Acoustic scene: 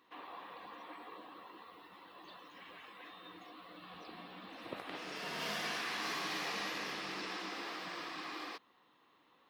residential area